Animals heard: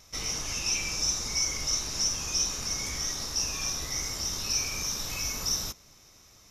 Hauxwell's Thrush, Russet-backed Oropendola, White-winged Becard